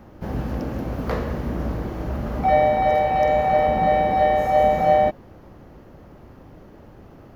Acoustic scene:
subway station